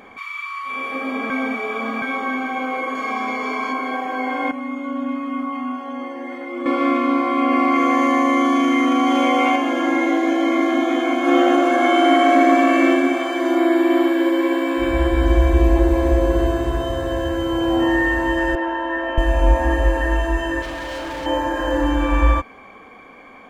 Nightmare Sequence
A short section of electronic music created in Logic with Sculpture soft synth, mastered yet fully dynamic and ready to go. Enjoy!
Brass, Creepy, Dissonant, Dream-sequence, Eerie, Headache, Horror, Nightmare, Pain, Pitch-Bend, Reverb, Scary, Semi-tone, sinister, Soft-Synth, Spooky, Strange, Strings, Sub, Subversive, Synthetic, Troubling, Uncomfortable